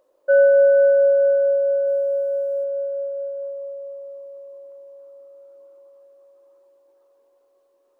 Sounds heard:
chink and clink, glass